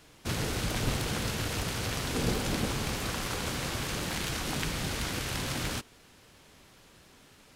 suburban rain
A thunder storm rolls through a suburban neighborhood.